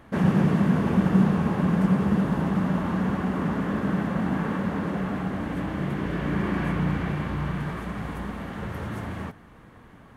Roadside Parking Lot 2
Cars can be heard driving by, along with a faint humming with from some machinery and a small amount of wind. Recorded with the microphone of a Nikon Coolpix camera.
vehicle, cars, drive, noise, background, truck, city, apartment, roadside, field-recording, traffic, car, ambiance, passing, street, lot, vehicles, driving